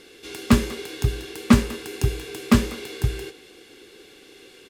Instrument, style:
drum kit, rock